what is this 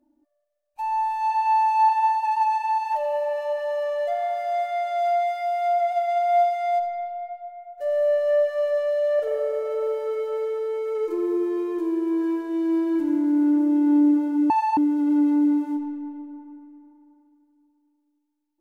synth flute
A synthesised flute sample - really an attempt to emulate the fantastic native flute samples by freesounder kerri. Of course these synth versions do not compare to kerri's beautiful sounds but do come quite close to a realistic flute sound. The hard parts were getting the vibrato right and mixing a realistic amount of the flute's characteristic " breathiness". From my Emulated instruments sample pack.